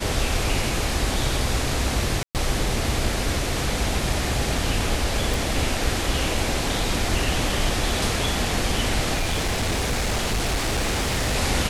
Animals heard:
Scarlet Tanager